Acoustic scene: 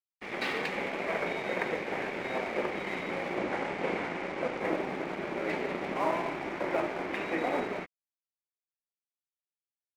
subway station